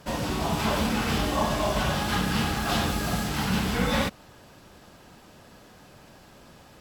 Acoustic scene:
restaurant